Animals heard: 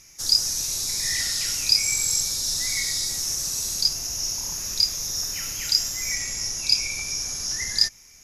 Buff-breasted Wren, Hauxwell's Thrush, Pygmy Antwren